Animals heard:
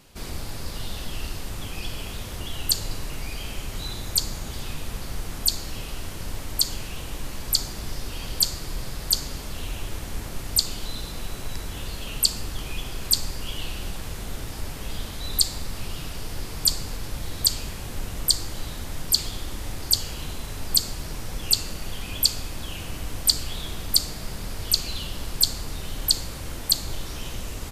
Red Squirrel, Red-eyed Vireo